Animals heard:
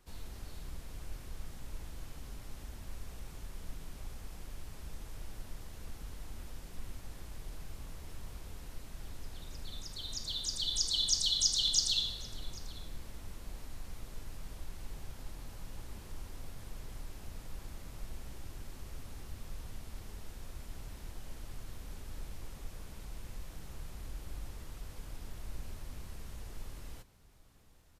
Ovenbird